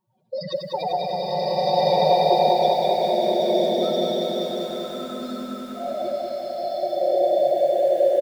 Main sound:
throat clearing